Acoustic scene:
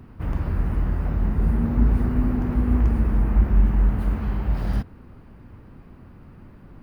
residential area